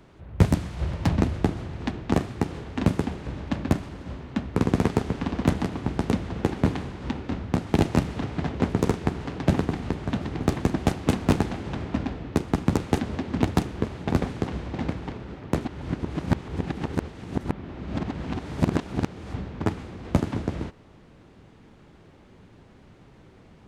Fireworks - Ariccia
From the window of a house that overlooks the side of the bridge, you can hear the fireworks launched from the plain of Vallericcia one side, while on the other they create a counterpoint with the echo of the fires themselves, slamming on the bridge and between its arches. Recorded with Zoom H4n and Schoeps microphones in ORTF technique.
Dalla finestra di una casa che affaccia sul lato del ponte, si possono ascoltare i fuochi d'artificio lanciati dalla piana di Vallericcia da un lato, mentre dall'altro creano un contrappunto con l'eco dei fuochi stessi, che sbatte sul ponte e tra le sue arcate. Registrato con Zoom H4n e microfoni Schoeps con tecnica ORTF.
delay, paesaggio-sonoro, eco, fuochi-artificiali, fireworks, soundscape